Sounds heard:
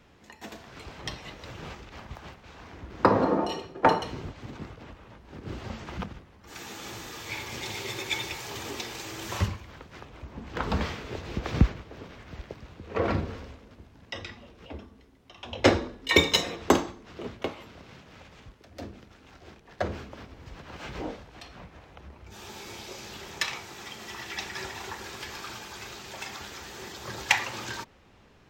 cutlery dishes, running water